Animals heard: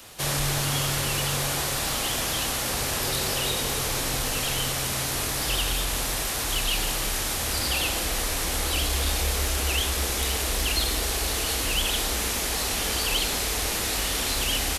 Red-eyed Vireo